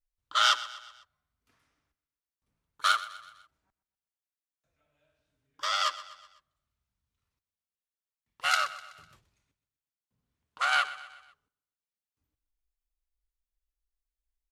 Raven Caw
A raven close mic'd using an sE Electronics large diaphragm condenser into a Zoom H6n. Lots of takes and variations of the raven's cawing.
bird, birds, birdsong, caw, crow, nature, raven